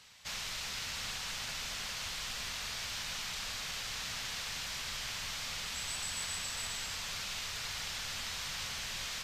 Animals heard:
Golden-crowned Kinglet